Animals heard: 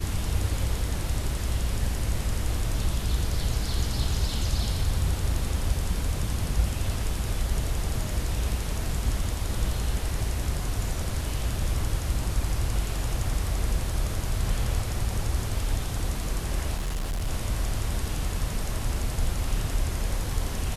Ovenbird